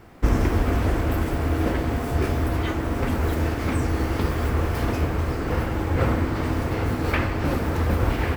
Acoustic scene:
subway